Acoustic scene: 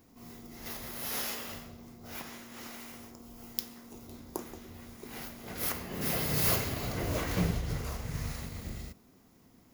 elevator